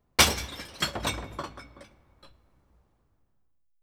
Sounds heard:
shatter, crushing, glass